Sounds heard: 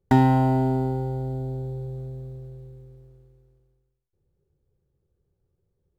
acoustic guitar, guitar, plucked string instrument, musical instrument, music